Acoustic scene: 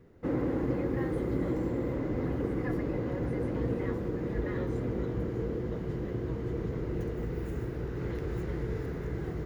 subway